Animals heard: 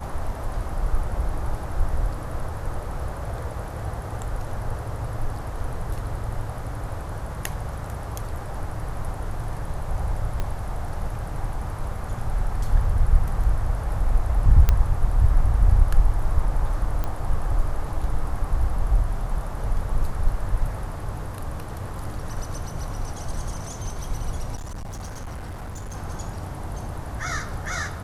American Crow, Downy Woodpecker